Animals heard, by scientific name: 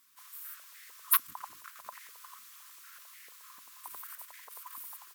Steropleurus andalusius